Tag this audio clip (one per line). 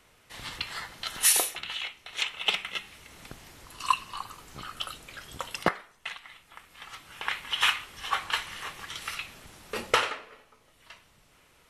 field-recording
poznan
preparing-drink
refrigerator